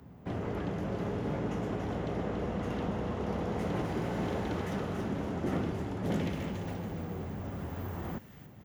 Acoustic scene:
bus